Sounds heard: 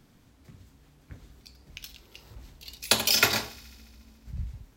footsteps, keychain